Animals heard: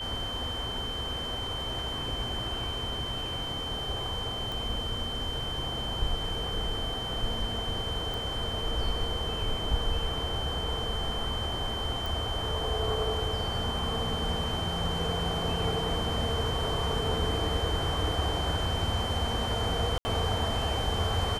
Red-winged Blackbird, unidentified bird